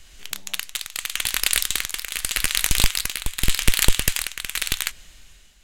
Kid playing with a noisemaker that makes clapping noise. I think I processed it to make more.
kid, noisemaker